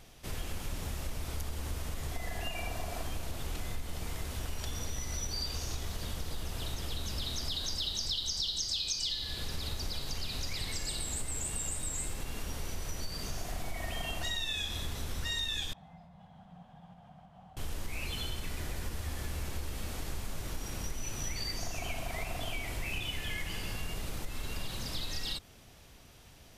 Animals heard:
Black-and-white Warbler, Black-throated Green Warbler, Blue Jay, Hairy Woodpecker, Ovenbird, Red-breasted Nuthatch, Rose-breasted Grosbeak, Wood Thrush